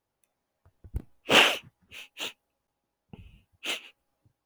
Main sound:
sniff